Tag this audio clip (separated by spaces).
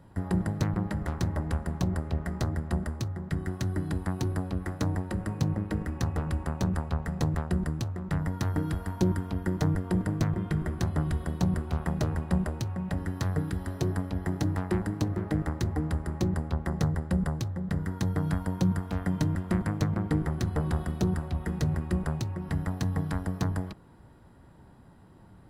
planning catchy loop mystery spacey upbeat plan groovy